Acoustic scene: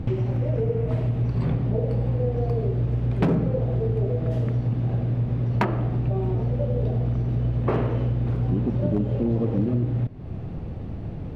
restaurant